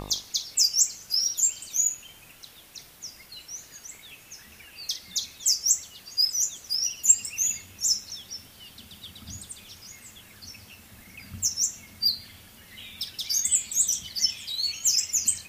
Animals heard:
Amethyst Sunbird